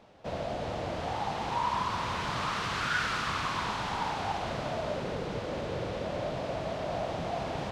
White noise being modulated by a lowpass cutoff and resonance mixed with delay and reverb. No samples used.